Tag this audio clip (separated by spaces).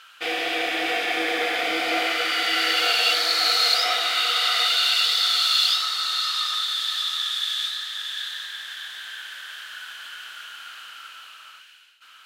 aminor descending drone metallic swish